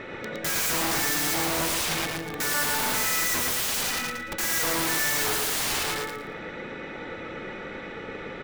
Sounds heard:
electric guitar, guitar, plucked string instrument, musical instrument, music